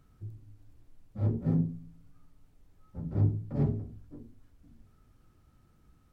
Wasser - Badewanne halbvoll, Bewegung
Half-filled bathtub with movement sounds
field-recording, bathtub, movement